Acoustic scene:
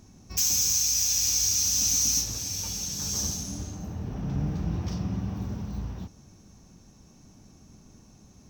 bus